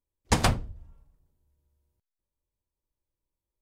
Wooden Door Closing Slamming